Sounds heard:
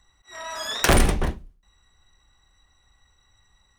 squeak, slam, wood, door, domestic sounds and home sounds